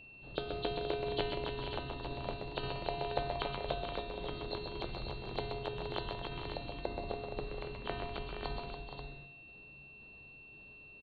sonicsnaps EBG 4
Steps.
Field recordings from Escola Basica Gualtar (Portugal) and its surroundings, made by pupils of 8 years old.
sonic-snap
Escola-Basica-Gualtar
Escola-Basica-Gualtar, sonic-snap